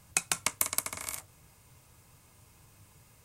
basically, this is the recording of a little stone falling on the floor, faster or slower, depending on the recording.
rock, stone